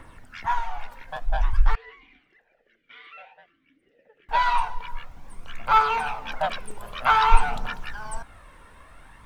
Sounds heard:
fowl, livestock and farm animals and working animals, animal